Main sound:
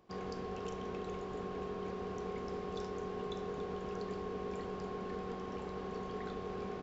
pump